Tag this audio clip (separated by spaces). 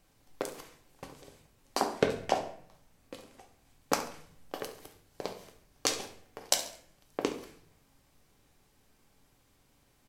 footstep step steps walk walking